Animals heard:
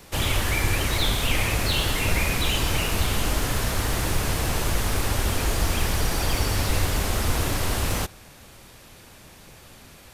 Black-headed Grosbeak, Orange-crowned Warbler